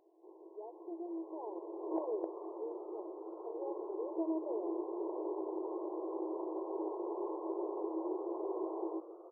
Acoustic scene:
car